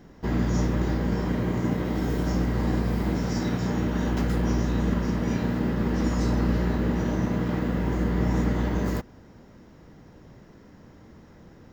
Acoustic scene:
kitchen